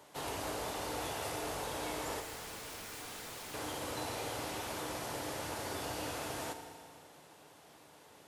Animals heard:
Red-eyed Vireo